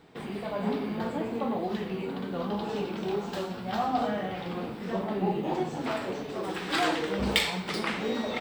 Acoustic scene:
crowded indoor